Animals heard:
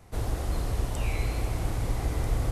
Veery